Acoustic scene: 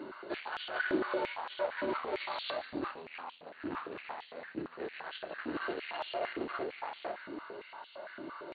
car